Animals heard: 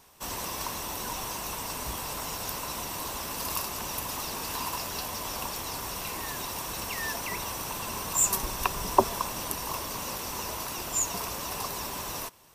African Emerald Cuckoo